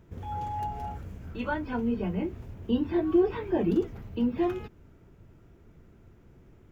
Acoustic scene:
bus